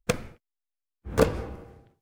basketball grab 2versions
grip, grab, basketball